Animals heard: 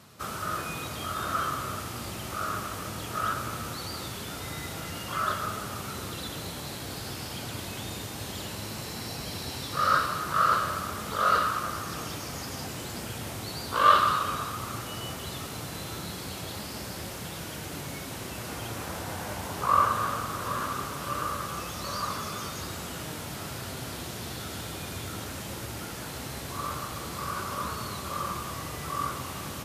Black-throated Blue Warbler, Common Raven, Eastern Wood pewee, Hermit Thrush, Northern Parula, Pine Warbler, Red-eyed Vireo